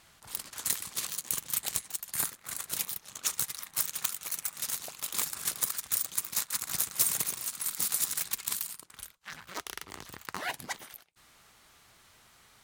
Purse - rummaging for change and zipping up.
change, close, coins, drop, jingle, open, purse, rummage, rustle, shake, zip, zipper